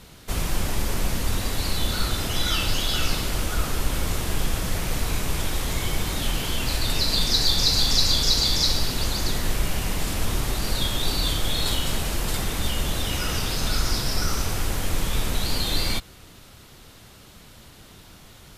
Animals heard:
American Crow, Black-throated Blue Warbler, Chestnut-sided Warbler, Ovenbird, Veery